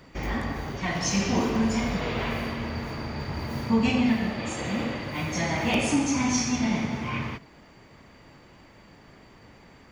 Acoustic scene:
subway station